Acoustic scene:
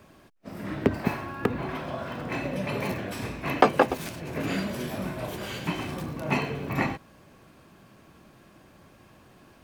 crowded indoor